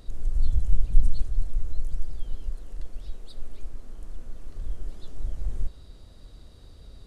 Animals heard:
Hawaii Amakihi